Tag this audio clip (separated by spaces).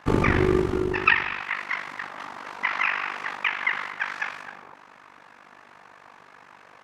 kanaalzone Ghent phone nature mix industry rural alarm